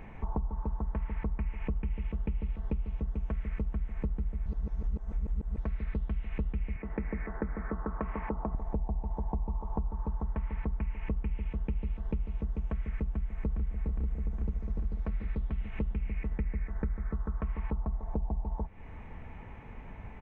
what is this
102 space gasps
This is a break I made to layer over my breaks at 102bpm. It was created in free tracker Jeskola Buzz using VST instrument, Alchemy, Multiloop2-Move Knob 1. This is NOT a looped sample from the instrument, I created it using the tracker, then applied an Ohm Boys Delay effect. Sounds great over the breaks at 102. Enjoy :)
102, 102-bpm, 102bpm, alchemy, alien, atmosphere, atmospheric, bass, frequency, gasps, infoatstezzerdotcom, knob1, line, noise, padding, sequence, space, vocal